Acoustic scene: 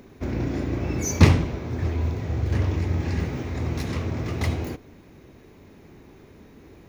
residential area